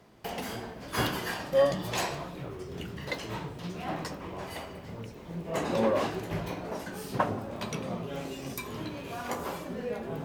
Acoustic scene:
crowded indoor